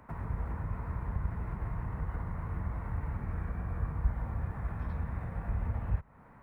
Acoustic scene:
street